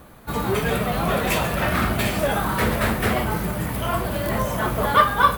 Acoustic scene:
crowded indoor